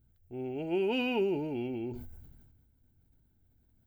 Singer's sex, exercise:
male, arpeggios